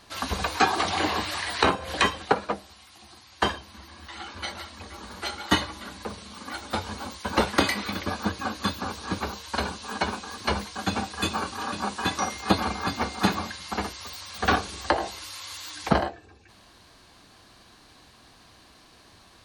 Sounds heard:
bell ringing, cutlery dishes, phone ringing, running water